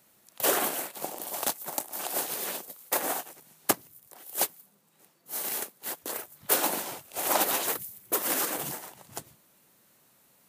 Snow shovel
Man shovel snow in winter
snow, thaw, winter, snow-shovel, cold, shovel